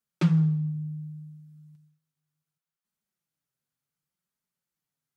High Tom Of God Wet 008
pack, tom, drumset, kit, set, realistic, high, drum